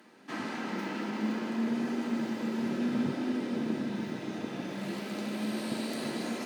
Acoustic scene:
street